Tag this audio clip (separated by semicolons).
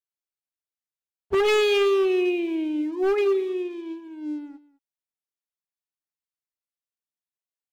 recording; audio